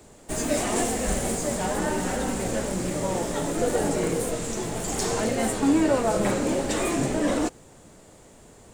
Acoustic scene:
crowded indoor